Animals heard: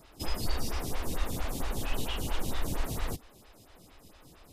Black-throated Green Warbler, Red-eyed Vireo